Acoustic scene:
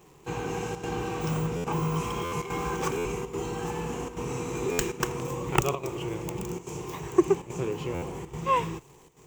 cafe